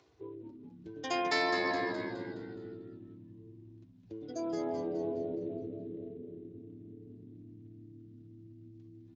slow, dreamy, 7th chords played on a nylon string guitar.